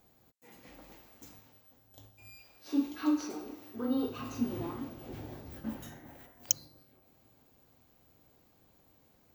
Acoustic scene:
elevator